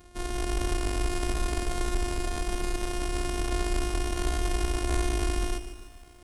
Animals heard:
Ovenbird